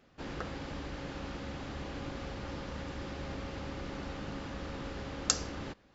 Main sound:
valve